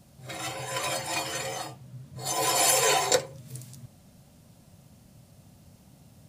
Brushing Against Metal
brush, impact, steel, blade, percussion, clank, ting, scabbard, metal, ring, bell, sharpen, shing, sharp, knife, scrape, metallic, hit, clang, sword